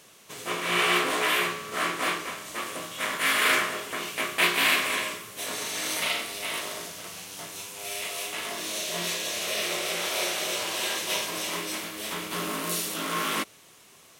bohren drilling inside pipe
The sounds of drilling inside a metal pipe